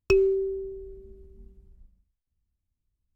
a sanza (or kalimba) multisampled